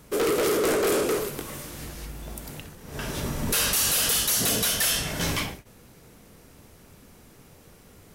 Soundscape LBFR Leslia VS Maurine
France, Labinquenais, Rennes, Soundscape